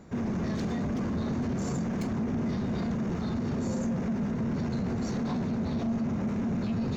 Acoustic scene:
subway